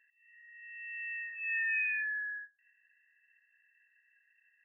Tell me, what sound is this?
Manipulated C ton
experimenting with an Audition dolby effect on the stereo. I forget the rest of the detail .. will describe later, ok?